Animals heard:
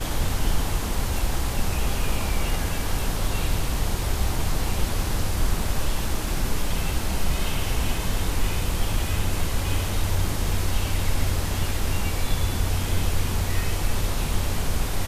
Red-breasted Nuthatch